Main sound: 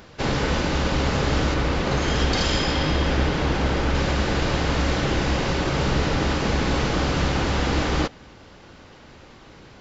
fan